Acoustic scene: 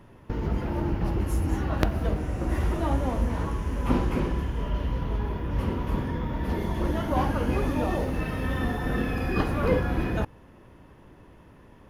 subway station